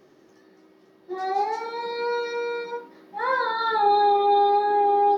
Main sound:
sigh